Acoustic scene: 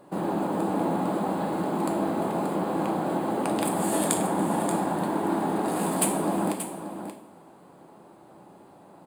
car